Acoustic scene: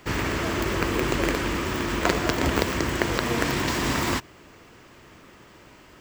street